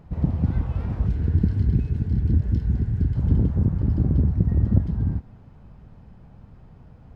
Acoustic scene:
residential area